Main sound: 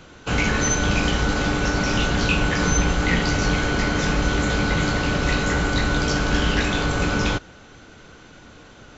pump